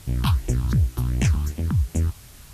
Burn the Disco Down 130bpm
I created these perfect loops using my Yamaha PSR463 Synthesizer, my ZoomR8 portable Studio, and Audacity.
drums, Loop, groove, synthesizer, bpm, pop, dubstep, beats, rock, bass, music, guitar